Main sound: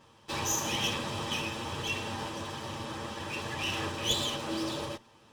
bird chirp